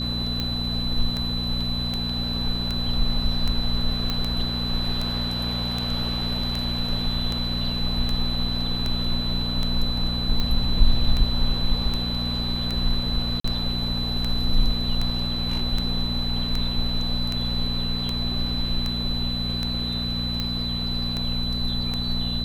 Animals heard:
Eurasian Skylark, Hawaii Amakihi, House Finch